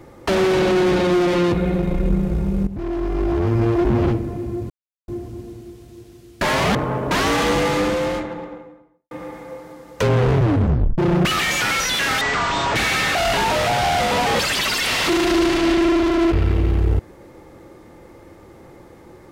Circuit 7 - Synth 3
Synth Loop
124 BPM
Key of F Minor
hardware, synthesizer, noise, lofi, bass, downtempo, electronic, experimental, industrial, beat, ambient, psychedelic, loop, dance, oregon, dark, analog, music, evolving, electronica, percussion, sample, digital, synth, processed, portland